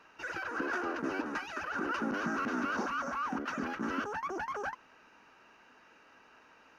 Riff Malfunction 06
Glitched riff from a circuit bent toy guitar
Circuit-Bending, Circuit-Bent, Malfunction, Glitch